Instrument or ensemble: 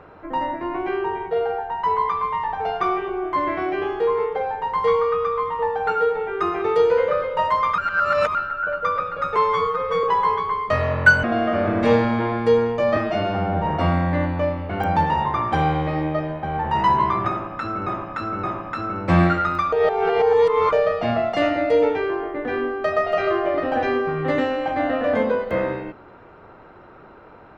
solo piano